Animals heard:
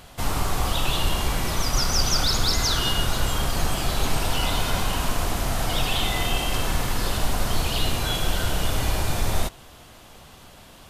Blackburnian Warbler, Chestnut-sided Warbler, Eastern Wood pewee, Red-eyed Vireo, Wood Thrush